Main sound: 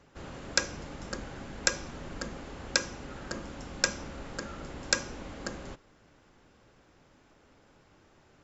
valve